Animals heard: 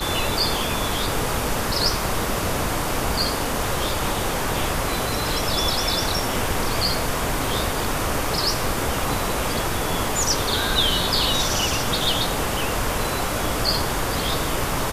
Dusky Flycatcher, Fox Sparrow, MacGillivray's Warbler, Mountain Chickadee, Mountain Quail, Western Tanager